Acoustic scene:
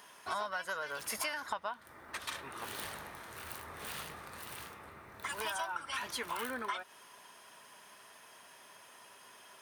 car